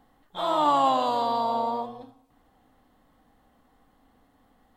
aww-cute-reaction
sound of 4 people saying aww as if they are reacting to cute cat-videos or something adorable